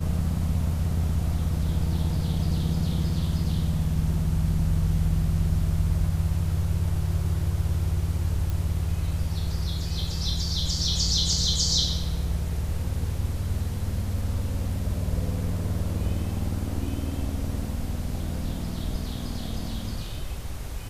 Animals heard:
Ovenbird, Red-breasted Nuthatch